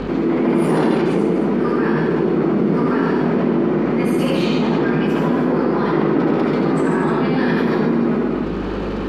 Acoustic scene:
subway